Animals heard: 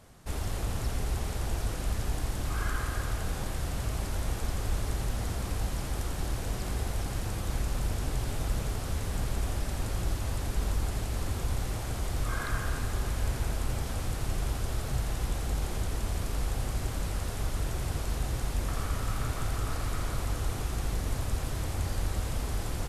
Red-bellied Woodpecker, unidentified bird